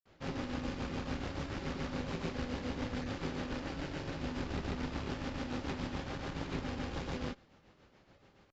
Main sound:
slide rail